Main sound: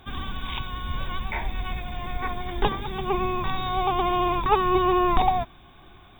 mosquito